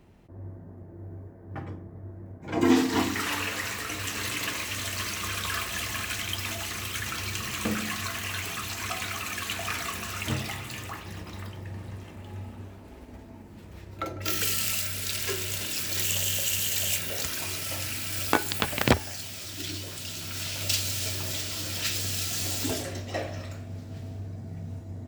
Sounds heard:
running water, toilet flushing